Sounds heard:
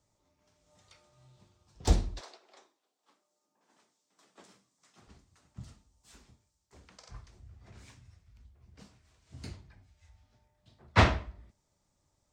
footsteps, wardrobe drawer open close, window open close